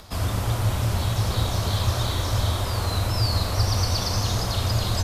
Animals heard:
Black-throated Blue Warbler, Blackburnian Warbler, Ovenbird, Red-eyed Vireo